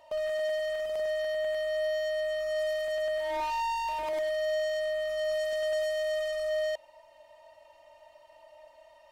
Day before mas 2013 this beacon signal was heard. Beacon signals are used like lighthouses on earth, i.e. for giving information about geographic orientation. Are alien spacecrafts doing visits?
Futuristic, Alien, Broadcasting, space, Sound-Effects, alien-sound-effects, fx